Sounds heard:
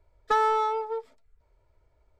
wind instrument and woodwind instrument, musical instrument, music